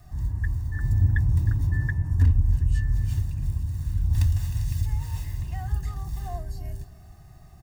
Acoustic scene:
car